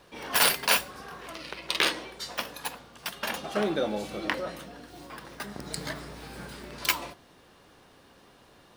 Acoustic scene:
restaurant